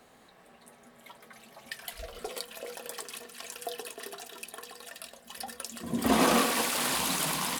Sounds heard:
toilet flush, domestic sounds and home sounds